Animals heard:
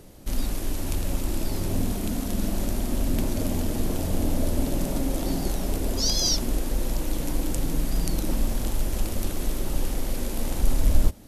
Hawaii Amakihi